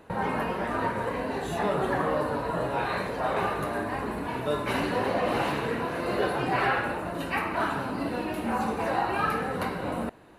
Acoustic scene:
cafe